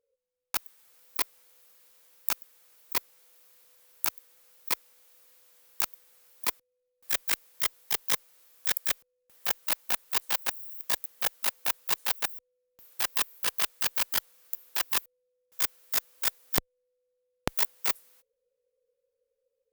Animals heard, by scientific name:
Rhacocleis baccettii